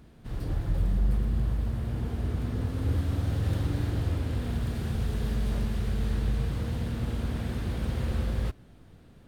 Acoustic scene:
bus